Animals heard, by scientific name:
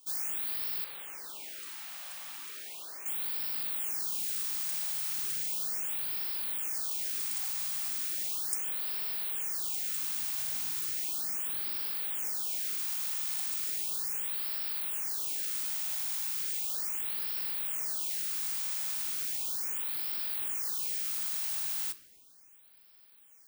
Isophya modestior